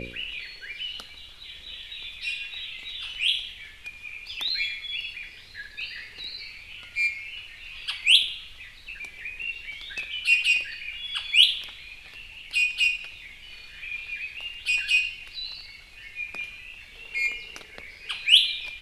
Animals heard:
Hawaii Amakihi, Iiwi, Red-billed Leiothrix